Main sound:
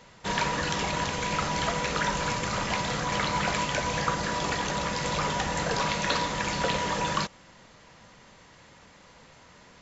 pump